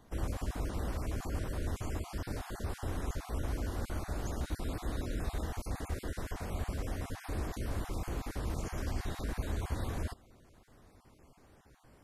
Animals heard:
Black-capped Chickadee